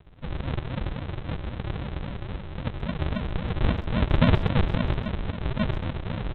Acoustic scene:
subway